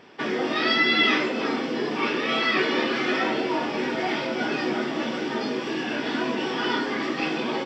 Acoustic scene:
park